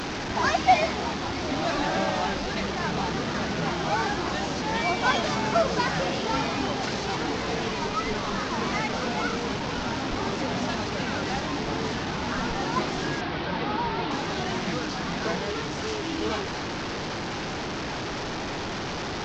Playground Milton Park 1
Recording of loads of children and adults on a a playground.
Location: Milton Park, Cambridge, UK
Equipment used: Zoom H4 recorder
Date: 24/09/15
playground, children, play, talking, adults, kids